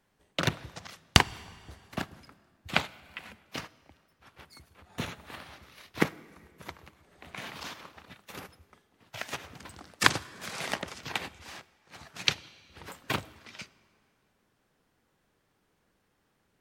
footsteps snowshoes old wood1 very packed path clacky
packed, old, wood, footsteps